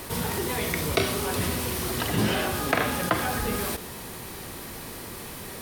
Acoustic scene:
restaurant